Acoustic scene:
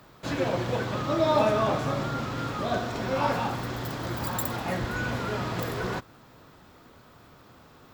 street